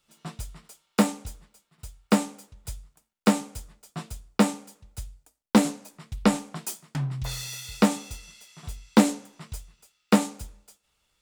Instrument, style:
drum kit, rock